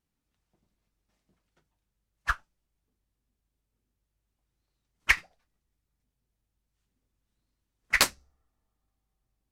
a serie of three WOOSH
fouet, whip, wooshes